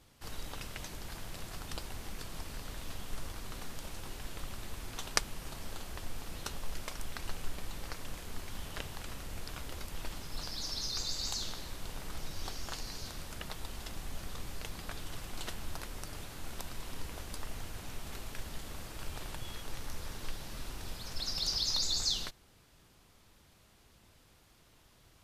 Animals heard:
Chestnut-sided Warbler